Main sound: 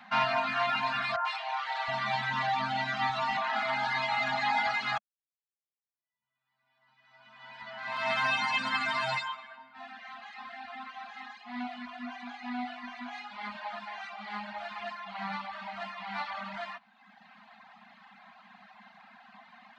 violin